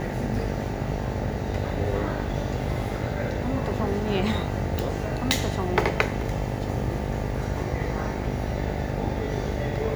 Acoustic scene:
crowded indoor